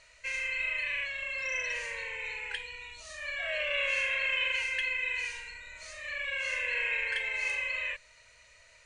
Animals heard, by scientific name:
Adenomera diptyx, Leptodactylus podicipinus, Physalaemus albonotatus